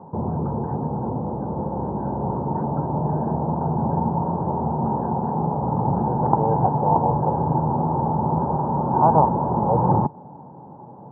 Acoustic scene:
car